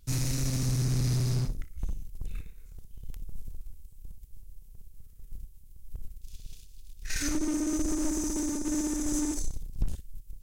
alien ship 01
the edited sounds of myself making noises into a microphone for an alien spaceshi
spaceship, vocal